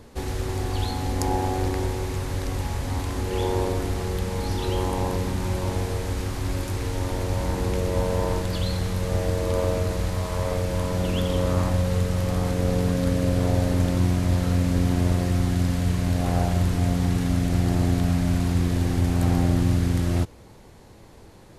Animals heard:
Red-eyed Vireo